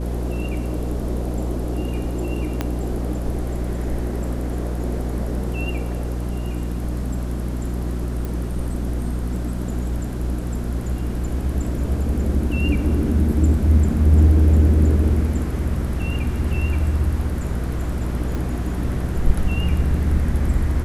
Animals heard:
Tufted Titmouse, unidentified bird